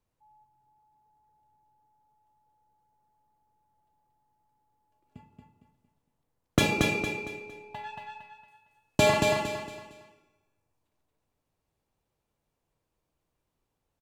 Medium Steel Pipe On Concrete 1
Medium size and weight steel pipe dropped into concrete floor. Recorded in a 28,000ft³ shop so there is some natural reverb. I believe the Rode M3 mic itself was overloading due to the SPL and that's where the raspy distortion is coming from.
Rode M3 > Marantz PMD661.
metal-pipe, steel-pipe, hit, percussion, clank, drop, impact, steel, resonance, metal, ringing, smash, clang, ding, strike, industrial, ping, metallic, sustained